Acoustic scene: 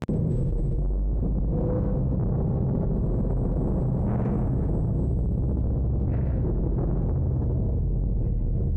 elevator